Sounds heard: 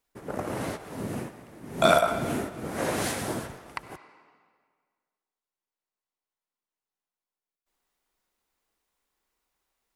burping and eructation